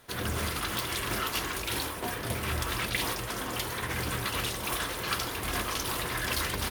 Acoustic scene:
kitchen